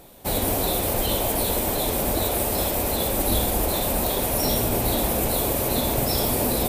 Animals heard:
Cinnamon-chested Bee-eater